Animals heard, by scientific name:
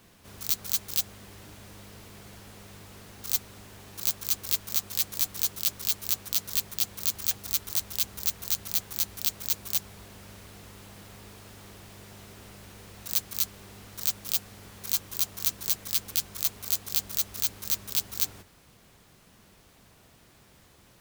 Tessellana lagrecai